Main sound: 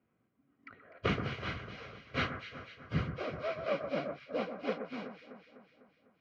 sniff